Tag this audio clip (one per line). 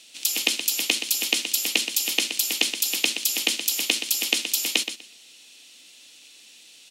beat
dance
electronica
loop
processed